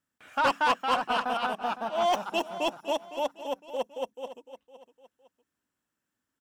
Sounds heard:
laughter, human voice